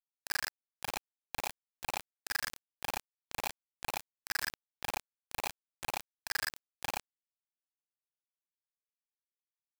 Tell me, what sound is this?
un son en echo, click truck